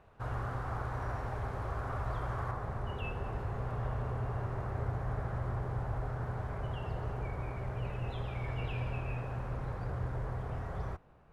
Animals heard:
Baltimore Oriole